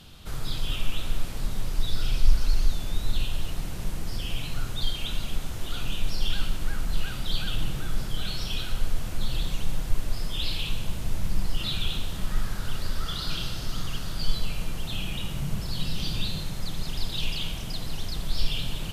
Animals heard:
American Crow, Black-throated Blue Warbler, Eastern Wood pewee, Ovenbird, Red-eyed Vireo